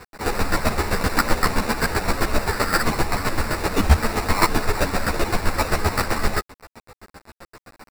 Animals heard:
Eurasian Skylark